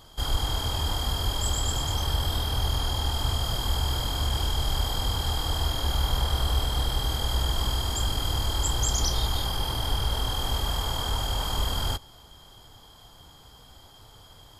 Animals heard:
Black-capped Chickadee